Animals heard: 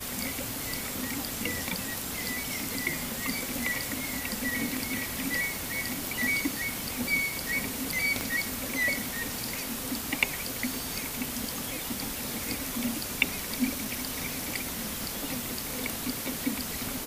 African Gray Hornbill